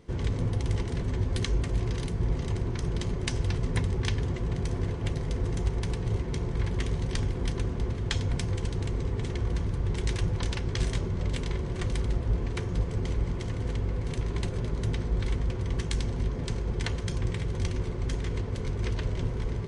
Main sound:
fire